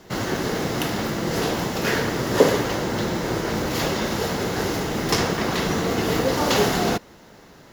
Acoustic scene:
subway station